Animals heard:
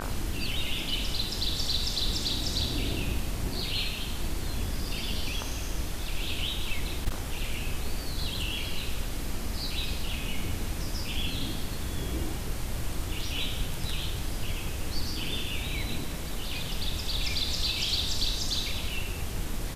Black-throated Blue Warbler, Eastern Wood pewee, Ovenbird, Red-eyed Vireo